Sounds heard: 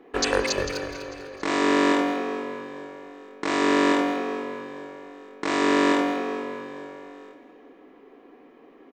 alarm